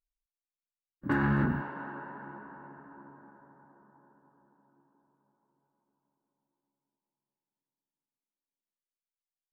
ae distGuitarStab
Recorded with lousy microphones, and added lots of reverb.
guitar, stereo, crunch, stab, reverb, distortion